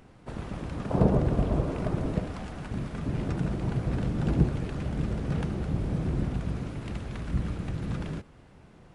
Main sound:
thunder